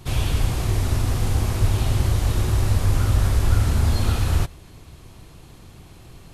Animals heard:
American Crow, Red-eyed Vireo